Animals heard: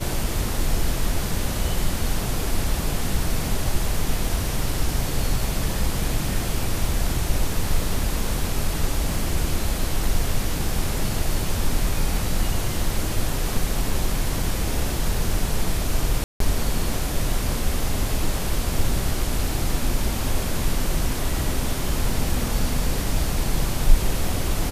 Black-throated Green Warbler, Hermit Thrush